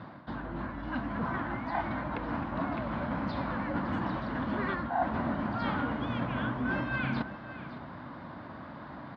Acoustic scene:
park